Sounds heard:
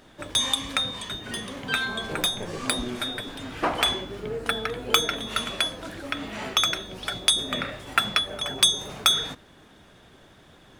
chink and clink, glass